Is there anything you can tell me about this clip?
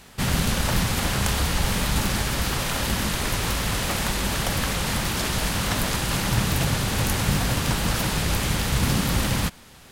NYC Rain 2- close perspective, thunder distant, traffic
NYC Rain Storm; Traffic noise in background. Rain on street, plants, exterior home.Close Perspective
NYC, Rain, Storm, Thunder, Weather